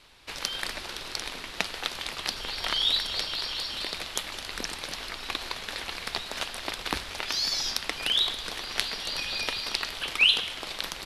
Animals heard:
Hawaii Amakihi, Iiwi